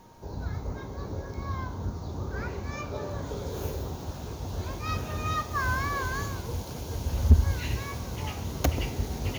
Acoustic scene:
park